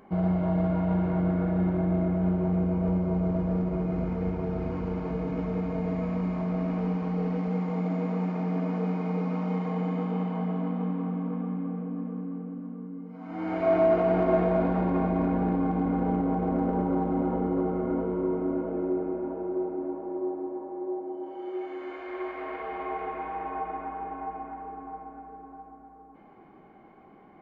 Too much room - 2013
Created with Cubase 6.5.
I processed drumhits with some reverb, lots of reverb.
It's always nice to hear what projects you use these pieces for.
You can also check out my pond5 profile. Perhaps you find something you like there.
80s, ambient, atmosphere, cinematic, creepy, dark, DAW, distrubing, drone, film, horror, mood, movie, mysterious, processed, scary, sci-fi, sinister, soundscape, space, spooky, suspense, tension, uneasy